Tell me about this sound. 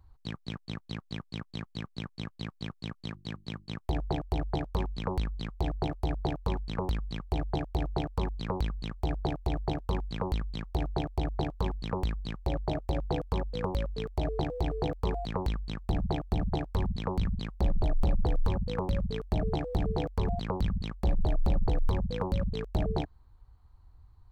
Phone Call from Space
alien, call, dial, game, lmms, loop, mobile, music, number, phone, sci-fi, sound, space, spaceship, telephone, weird